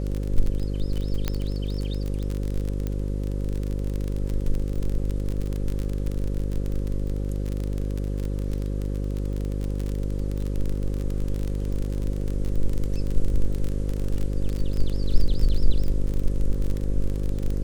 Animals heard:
Hawaii Amakihi